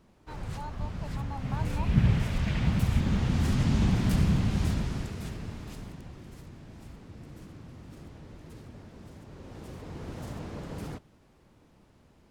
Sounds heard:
waves and surf, ocean, water